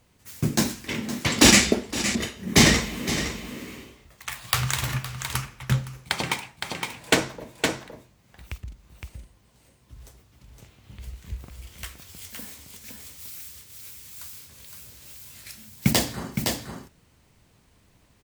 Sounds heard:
keyboard typing